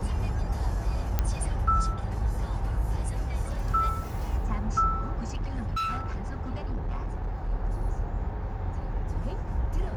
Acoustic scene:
car